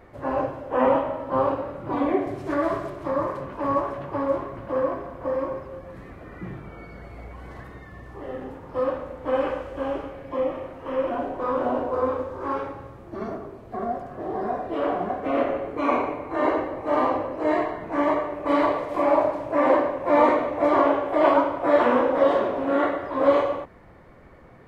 Recorded on the municipal wharf at Santa Cruz, California on 20 Oct 2012 using a Zoom H2. Sea lions calling. These sea lions live at the wharf. In the distance, sounds from the amusement park and from a marching band contest.